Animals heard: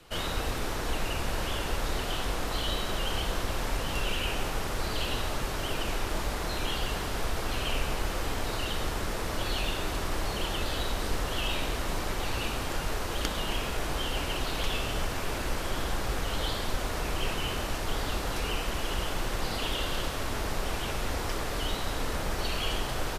Red-eyed Vireo